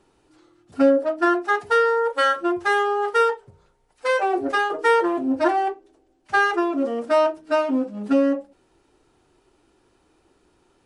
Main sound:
saxophone